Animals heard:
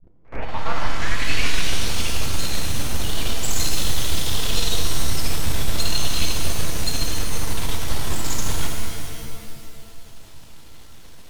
American Robin, Black-capped Chickadee